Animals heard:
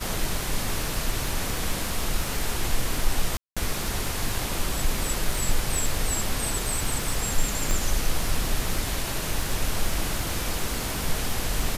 Golden-crowned Kinglet